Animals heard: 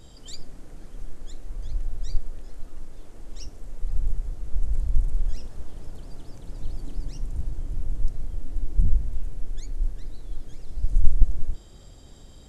Hawaii Amakihi